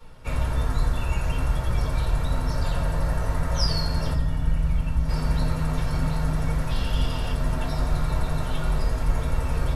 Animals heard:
Gray Catbird, Red-winged Blackbird